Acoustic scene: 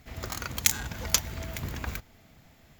park